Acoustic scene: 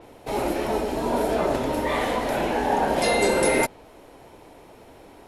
subway station